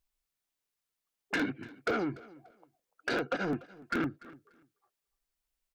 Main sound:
throat clearing